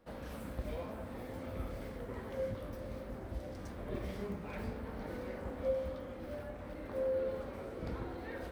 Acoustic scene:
crowded indoor